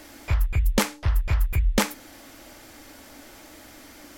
Food Beats 5
Roland MC-303 drumkit.